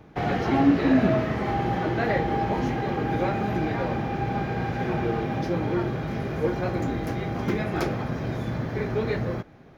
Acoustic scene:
subway